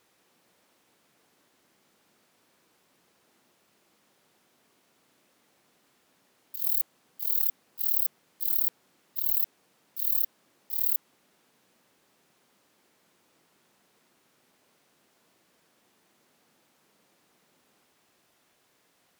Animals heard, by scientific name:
Rhacocleis buchichii